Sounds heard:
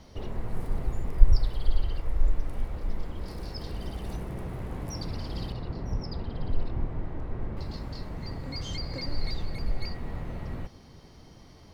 bird vocalization and bird call and bird song, bird, wild animals, animal